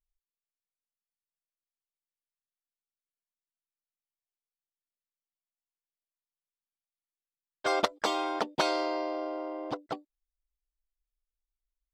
Song1 GUITAR Do 4:4 80bpms
loop, blues, Chord, HearHear, rythm, bpm, 80, beat, Do, Guitar